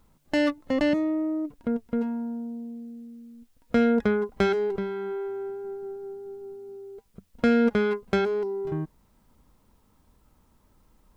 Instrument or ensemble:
acoustic guitar